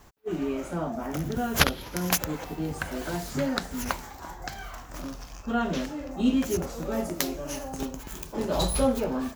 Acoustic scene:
crowded indoor